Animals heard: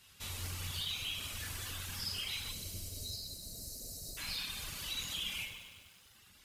American Robin, Red-eyed Vireo